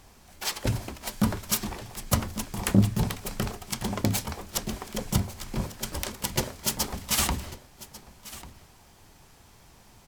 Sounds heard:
run